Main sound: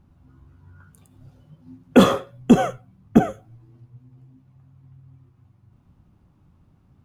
cough